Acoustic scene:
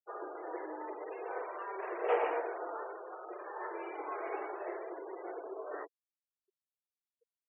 cafe